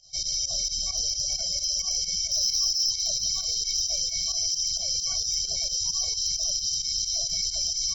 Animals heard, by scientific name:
Physalaemus cuvieri